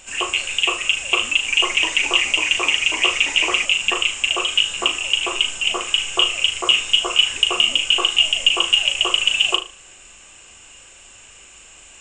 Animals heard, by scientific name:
Boana bischoffi, Boana faber, Dendropsophus minutus, Leptodactylus latrans, Physalaemus cuvieri, Scinax perereca, Sphaenorhynchus surdus